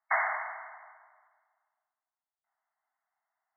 Large Bright Plate 01
Impulse response of a large German made analog plate reverb. Pre-EQ was used to brighten up an unusually dark sounding model of this classic 1950's plate. There are 5 of this color in the pack, with incremental damper settings.
IR, Impulse, Reverb, Plate